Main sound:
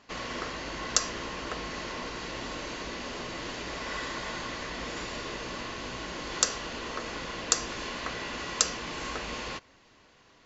valve